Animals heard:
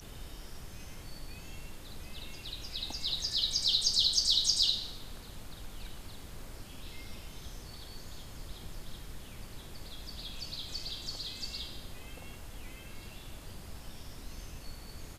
Black-throated Green Warbler, Ovenbird, Red-breasted Nuthatch